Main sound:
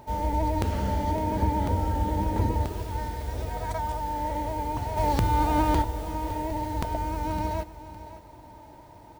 mosquito